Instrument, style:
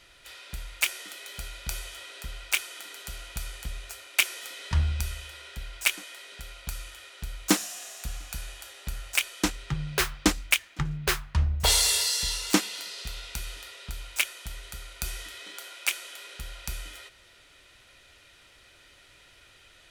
drum kit, blues